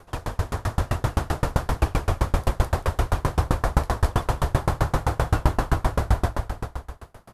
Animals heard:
Red-eyed Vireo